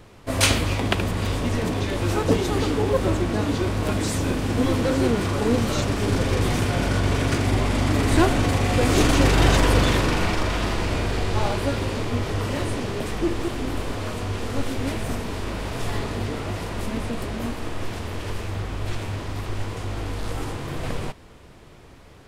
walk thru shop
Walk thru supermarket. Different hum of refrigerators and other noises. Russian speech.
See also in the pack.
Recorded: 08-03-2013.
ambience, ambient, atmo, background-sound, cold-machine, hum, market, marketplace, shopping, soundscape